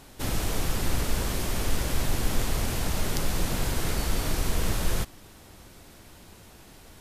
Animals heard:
Black-throated Green Warbler